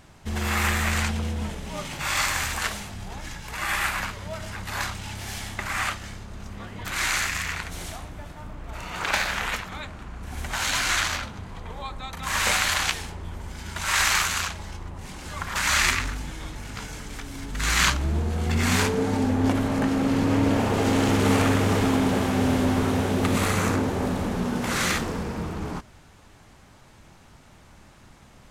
XY City Night sidewalk building russian speech
Recorded: 2017.03.23
Device: ZOOM H6 (XY mic)
A plodders works with shovels and talking in the night Moscow (Strogino district).
building, construction, plodders, shovel, voices